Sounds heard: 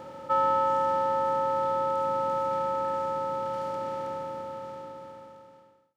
percussion, musical instrument, music